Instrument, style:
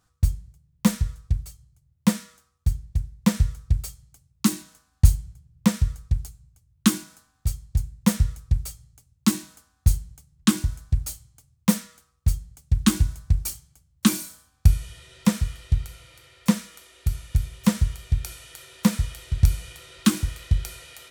drum kit, funk